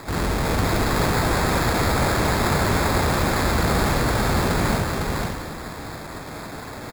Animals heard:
Red Squirrel